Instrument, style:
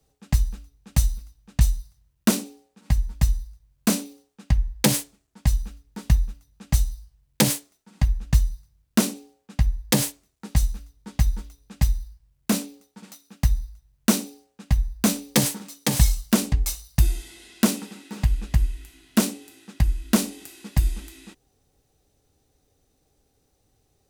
drum kit, hiphop